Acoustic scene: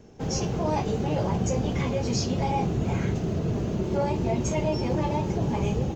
subway